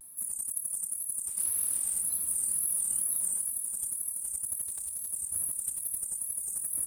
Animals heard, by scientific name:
Tettigonia viridissima